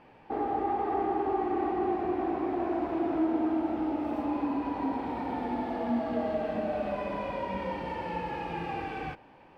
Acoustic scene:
subway station